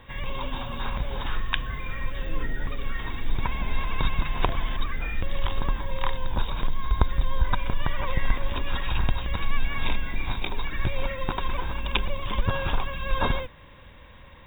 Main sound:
mosquito